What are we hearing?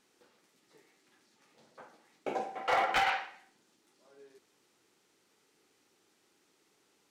FX - caida tabla de madera
fall, wood